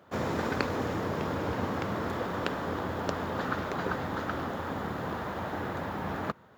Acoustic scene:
street